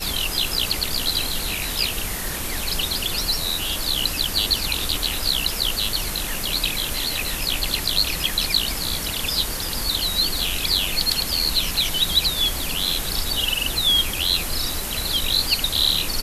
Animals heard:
Eurasian Skylark